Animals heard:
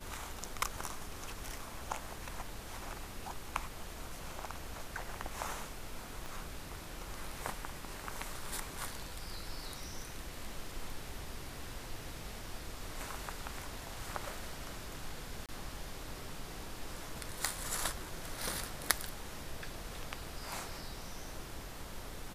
Black-throated Blue Warbler